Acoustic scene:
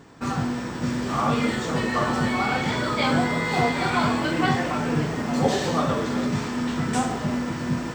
cafe